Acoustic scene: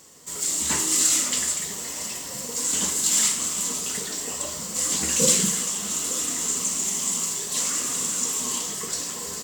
restroom